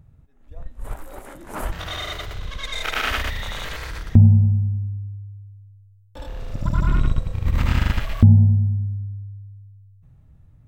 EMBOULE sadia 2015 2016 GREMLINSLOUGHS
I first created a sound,on risset dum basis, then changed the height, plus, I added reverb and integrated echo for more resonance.
fun, Laughs